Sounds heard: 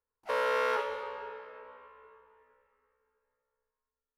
alarm